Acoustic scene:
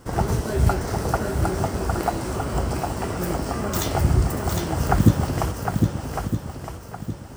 residential area